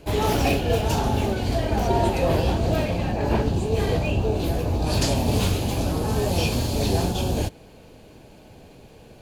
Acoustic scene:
crowded indoor